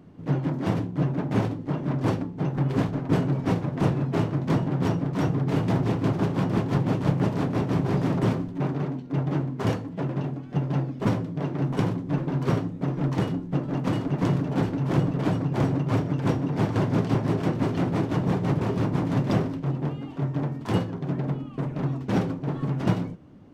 Taiko drummers short performance
drummers, performance